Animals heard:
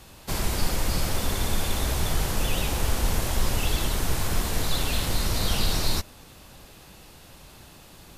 Ovenbird, Red-eyed Vireo, Song Sparrow